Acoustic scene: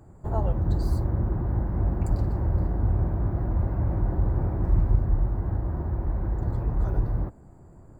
car